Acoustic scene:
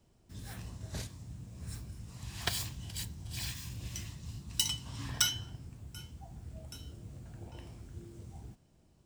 park